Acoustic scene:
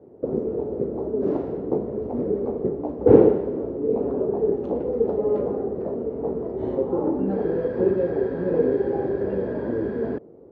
crowded indoor